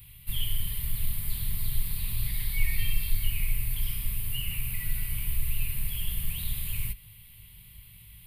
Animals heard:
American Robin, Ovenbird, Scarlet Tanager, Wood Thrush